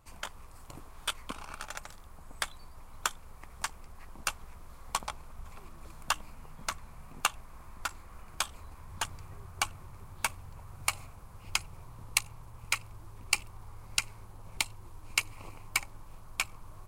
white-cane
Recording of me walking using white cane - a cane for blind and visually impaired which helps to control the environment. I recorded it during the meeting of visually impaired students in Bratislava, Slovakia.